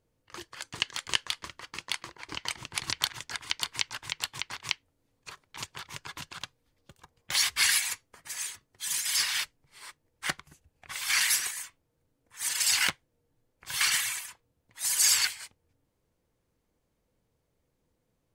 Metal Tool Clamp Sliding
Operating a sliding metal clamp.
slide, clamp, tools, industrial, mechanical, metal, tool, clamps, slides